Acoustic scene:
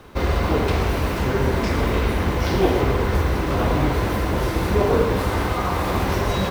subway station